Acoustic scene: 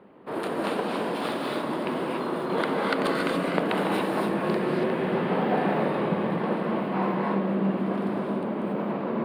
bus